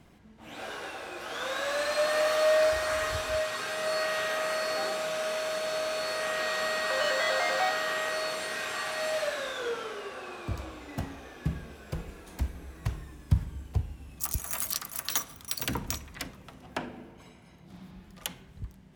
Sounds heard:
bell ringing, door open close, footsteps, keychain, vacuum cleaner